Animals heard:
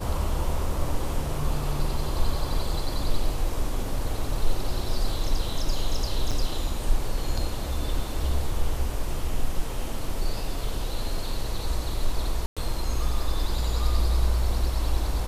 American Crow, Black-capped Chickadee, Eastern Wood pewee, Ovenbird, Pine Warbler